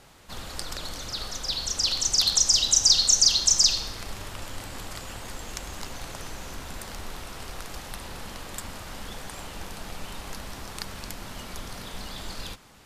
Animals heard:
Black-and-white Warbler, Ovenbird